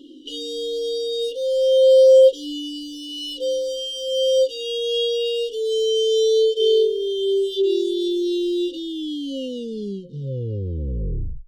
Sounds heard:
bowed string instrument, musical instrument, music